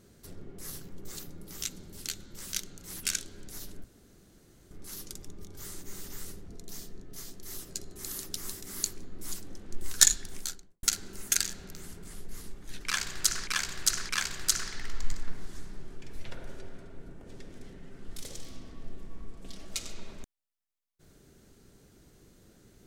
Mono recording of a German graffiti artist painting a picture. Recorded with a Sennheiser ME 64 and Fostex FR-2 in February 2007 in a gallery space in Wuppertal/Germany.